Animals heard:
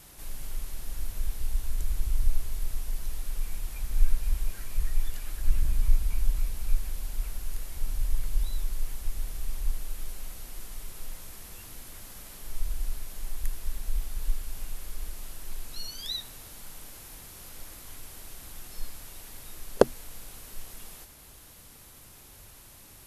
Hawaii Amakihi